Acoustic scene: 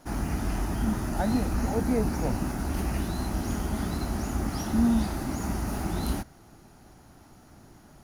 park